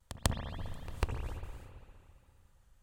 Plastic, jerrycan, percussions, hit, kick, home made, cottage, cellar, wood shed
cottage, home, jerrycan, percussions, Plastic, cellar, hit, wood, made, shed, kick